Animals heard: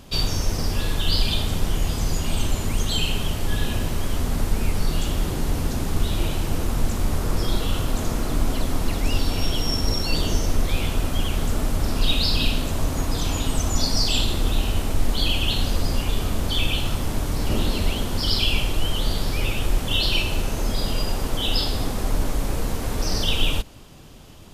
Black-throated Green Warbler, Blackburnian Warbler, Blue Jay, Ovenbird, Red-eyed Vireo, Rose-breasted Grosbeak